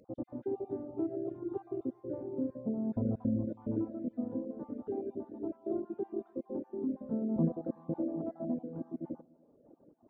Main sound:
piano